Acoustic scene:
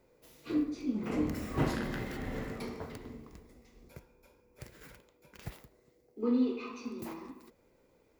elevator